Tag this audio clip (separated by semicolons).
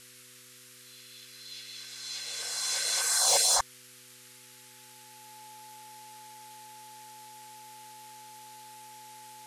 cymbal; metal; fx; echo; reverse